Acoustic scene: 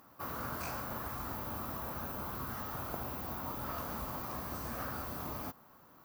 residential area